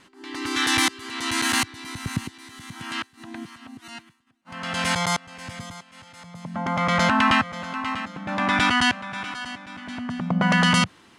Oblong - FUNX STEM
I think this is a side chain out put I did this with a Yamaha Motif keyed off a un known BPM beat. Maybe 120 or 140.